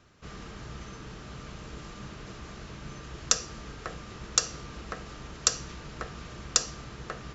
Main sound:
valve